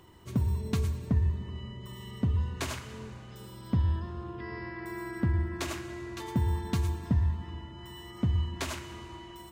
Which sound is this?
loop meditations mix 2
hotter drum loop and overall level